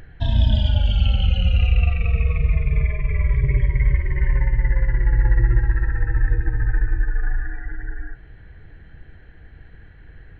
Spaceship Engine Landing
I am doing a growling sound using a preset called Powering Down.
To ME this sounds like a spaceship landing or is powering down.
To you this sound can be anything you all like.